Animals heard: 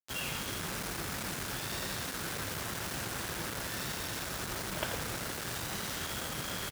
Streaked Saltator, unidentified bird